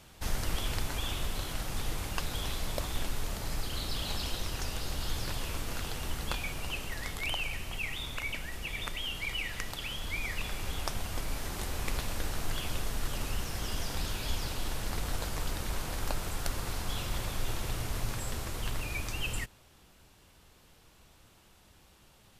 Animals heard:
Chestnut-sided Warbler, Evening Grosbeak, Mourning Warbler, Rose-breasted Grosbeak, Scarlet Tanager